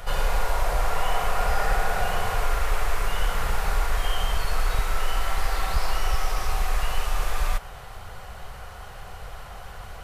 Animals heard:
Hermit Thrush, Northern Parula